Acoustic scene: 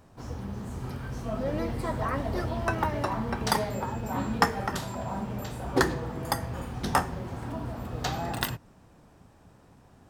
restaurant